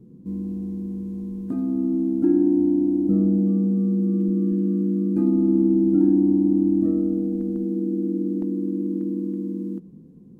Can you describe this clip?
Crystal Bowls, Gong, and Voice
Not a mix, this is a single track recording, segment of a live acoustic session, featuring crystal singing bowls of varying notes and sizes, 30-inch diameter Zildjian gong, and vocal toning aligned with the bowls. Recorded with Zoom H4N via onboard mics, placed 8-feet in front, centered, 2-feet above ground. Recorded on 2-12-2015 at 5:30 pm MST.
crystal-bowls, field-recording, gong, music-therapy, sound-healing, vocal-toning